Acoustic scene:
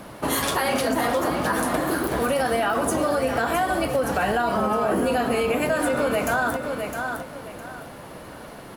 cafe